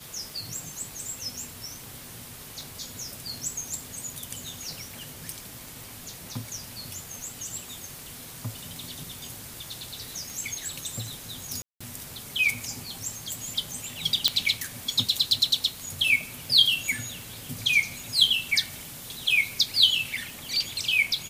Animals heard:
Mariqua Sunbird, Reichenow's Seedeater, Scarlet-chested Sunbird, Spotted Morning-Thrush